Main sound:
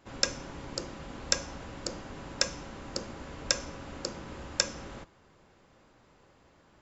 valve